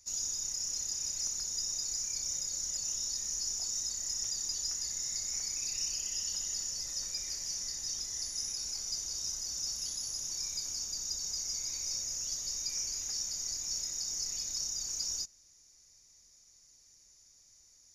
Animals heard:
Black-faced Antthrush, Goeldi's Antbird, Gray-fronted Dove, Spot-winged Antshrike, Striped Woodcreeper